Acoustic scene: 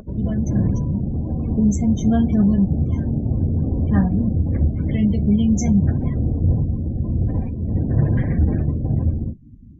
bus